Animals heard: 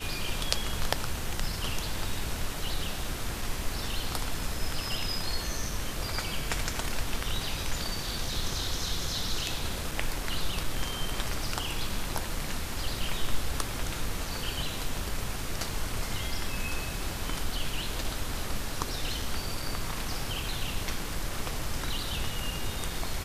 Black-throated Green Warbler, Hermit Thrush, Ovenbird, Red-eyed Vireo